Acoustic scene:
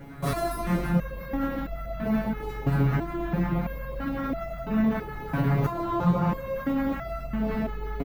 elevator